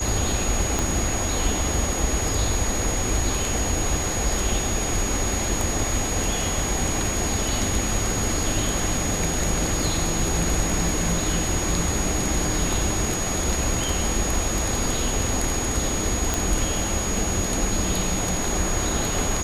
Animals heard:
Red-eyed Vireo